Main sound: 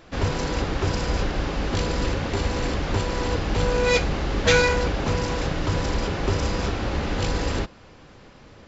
slide rail